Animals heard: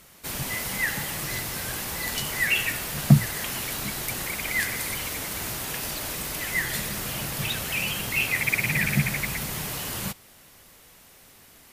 African Black-headed Oriole, African Thrush